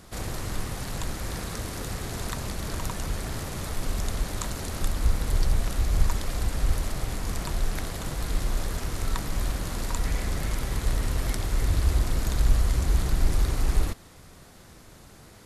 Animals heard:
Mallard